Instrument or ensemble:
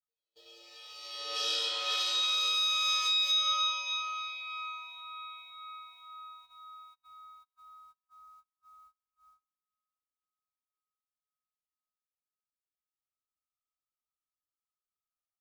suspended cymbal